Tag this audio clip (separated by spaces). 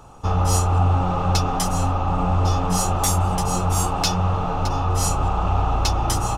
MEDIEVAL CHOIR WAR